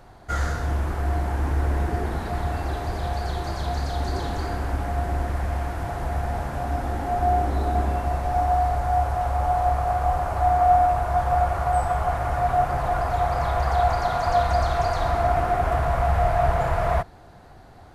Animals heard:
American Crow, Ovenbird, unidentified bird